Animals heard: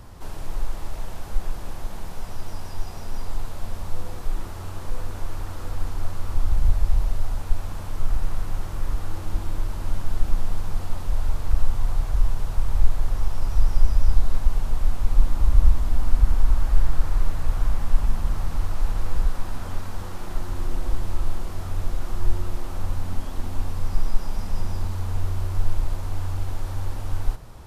Mourning Dove, Yellow-rumped Warbler